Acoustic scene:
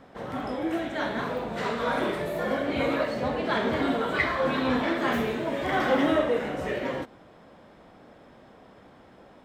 restaurant